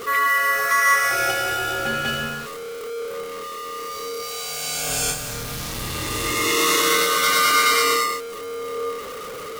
Hells Bells - 03
Bells echoing in the dark recesses of a sticky ear cavern.
ambient, bells, chimes, dark, discordant, dissonant, distorted, grain, granular, hells